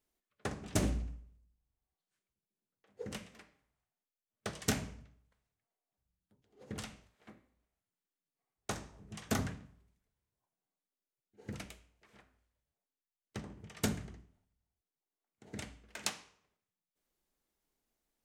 Wooden door 1, opening and closing with different speeds and articulations
DOOR #1
Opening and closing an old wooden kitchen door in a old 1920's workers' settlement building.
Different speeds and articulations from soft to hard to match the tone to whatever is needed.